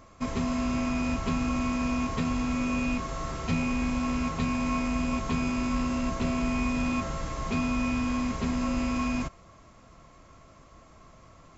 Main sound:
slide rail